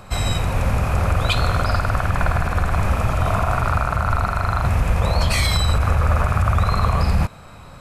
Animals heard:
Common Grackle, Eastern Phoebe, unidentified bird